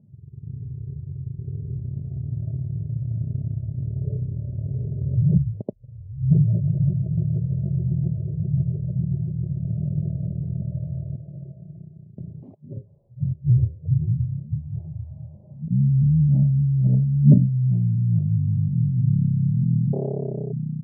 My Tummy's Intensive Moans & Hunger Rumbles
My stomach waited for 126 hours now. Now it is acting like a wild monstrous beast in a cave. Oooooooooooooooooooooooough! I don't feel like myself anymore! So hungry...! Ugggggh! Ooooooooooouuuuuugh! Ohhhhh!
starvation, grumbles, growling, sound, growls, roars, roaring, starving, borborygmi, moaning, rumbles, humans, rumbling, soundeffect, moans, females, grumble, sounds, recording, stomach, hungry, growl